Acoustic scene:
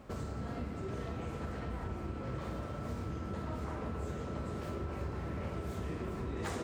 subway station